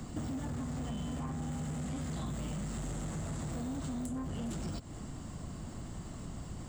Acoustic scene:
bus